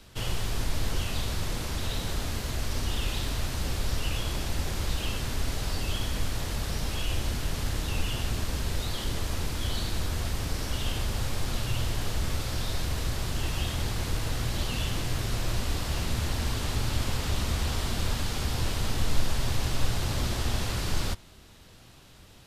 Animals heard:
Red-eyed Vireo